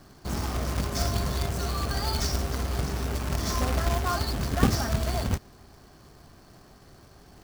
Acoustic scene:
street